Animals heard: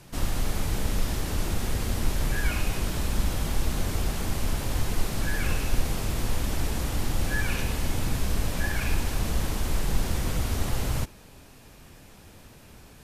Blue Jay